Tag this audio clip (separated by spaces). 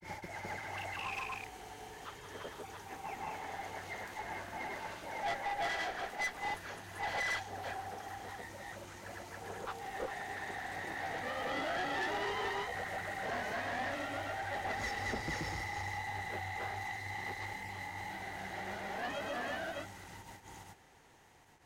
scary ambience